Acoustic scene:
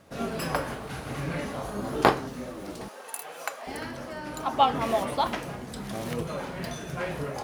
restaurant